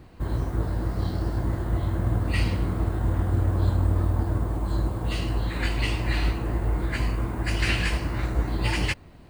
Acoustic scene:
park